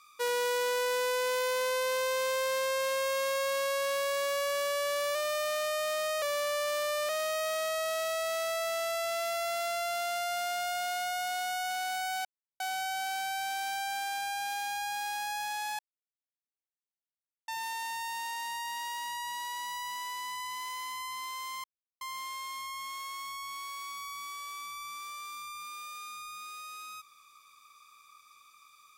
audacity, chirps and delay